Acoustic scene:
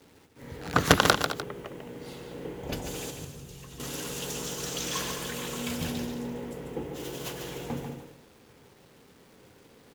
kitchen